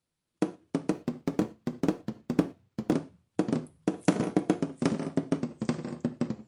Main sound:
drip